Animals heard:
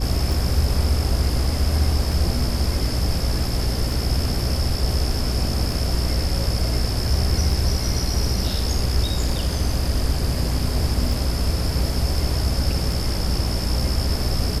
Song Sparrow